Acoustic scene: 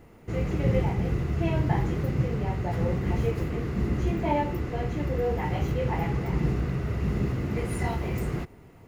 subway